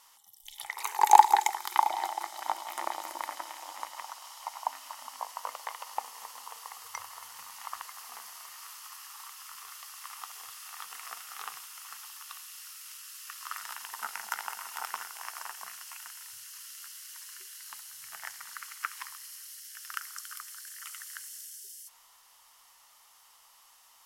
Pouring a fizzy drink or been into glass.
beer, liquid, pouring, soda